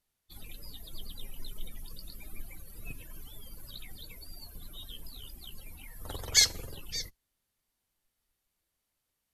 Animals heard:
Eurasian Skylark, Hawaii Amakihi